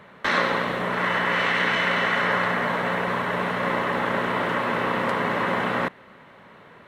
am static 2
Sweeping across a small portion of the LW band, the static and buzz fades in and out. Recorded from an old Sony FM/MW/LW/SW radio reciever into a 4th-gen iPod touch around Feb 2015.
am, amplitude-modualation, buzz, buzzing, frequency, interference, long-wave, lw, noise, radio, static, sweep, tune, tuning